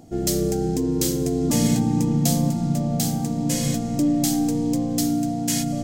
Space ambient music fragment
minimal cosmic electronic music short sample
ambient, cosmic